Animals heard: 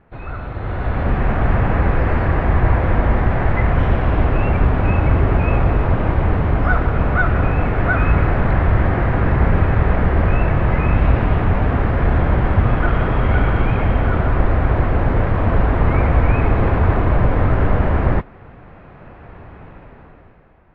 American Crow, Tufted Titmouse